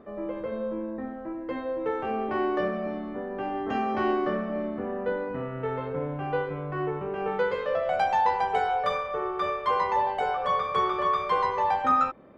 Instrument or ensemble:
solo piano